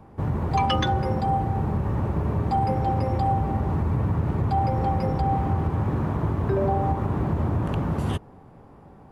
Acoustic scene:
car